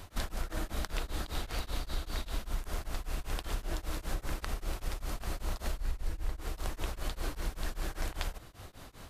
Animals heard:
Ovenbird